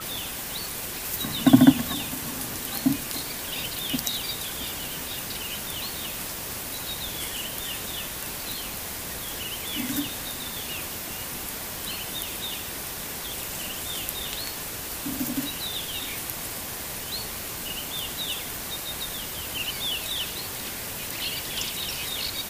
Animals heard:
Fork-tailed Drongo, Red-backed Scrub-Robin